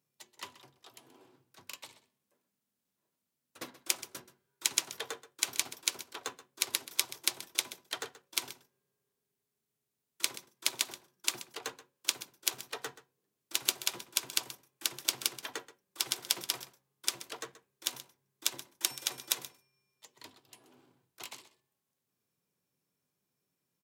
Kirjoituskone, vanha, mekaaninen / An old manual typewriter, 1970s, typing, bell at the end of the line, typewriter carriage return by hand, manual paper roll (Triumph Matura 300)
Kirjoituskone Triumph Matura 300 1970-luvulta. Paperi rullataan koneeseen, kirjoitusta. Kello, pling, ilmoittaa rivinvaihdosta, vaihto käsin. Lopussa paperi rullataan pois koneesta.
Paikka/Place: Suomi / Finland / Helsinki
Aika/Date: 19.06.2000